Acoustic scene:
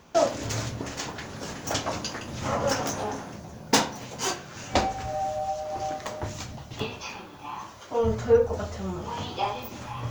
elevator